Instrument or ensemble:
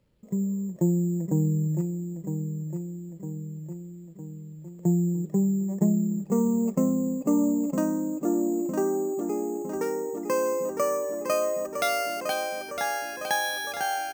electric guitar